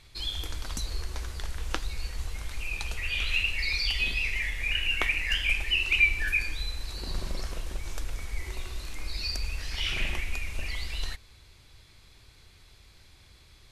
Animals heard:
Hawaii Amakihi, Red-billed Leiothrix, Warbling White-eye